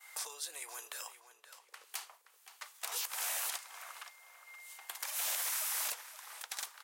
Recorded with a condenser mic, opening and closing a window
window, close